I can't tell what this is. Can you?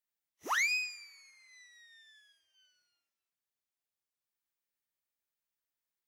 This siren whistle sound is often used as a comical cartoon sound effect where something is sent flying through the air. The acme siren is a chrome plated whistle that is often found in the percussion section of orchestras.
Recorded in my home studio using a Rode NT1A through a FocusRite Liquid Saffire preamp and ProTools 12.